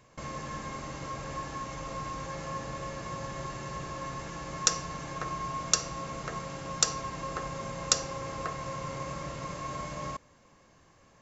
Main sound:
valve